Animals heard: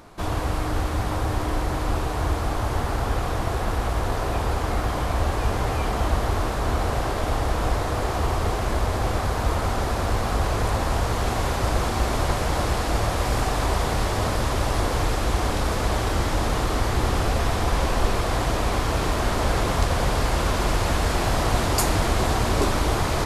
Baltimore Oriole